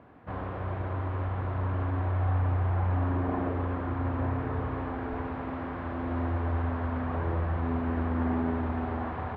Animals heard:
Tufted Titmouse